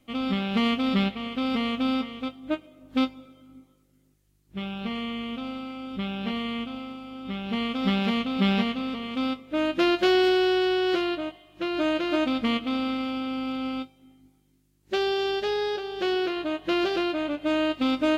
trumpet game over baby
gameover, jazzsaxophone, saxophone, street, saxofoon